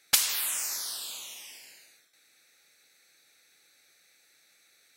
Balloon deflating 1
Sounds like something poking a hole in a balloon and letting it fly as it deflates, or when an air compressor fills up a tire or another inflatable object such as an expandable tube. Created using SFXR
8-bit, air, sfx, cutting, balloon, balloons, spike, computer, noise, arcade, poke, game, chip, retro, video-game, sfxr, deflation